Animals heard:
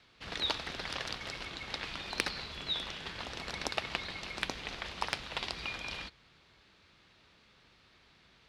Apapane, Iiwi, Warbling White-eye